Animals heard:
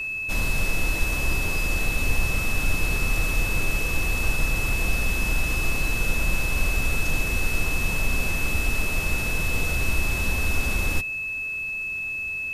Black-throated Green Warbler